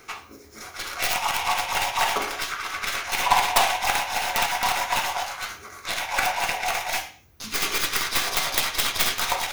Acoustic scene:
restroom